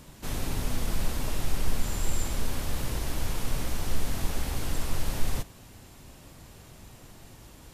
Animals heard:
Brown Creeper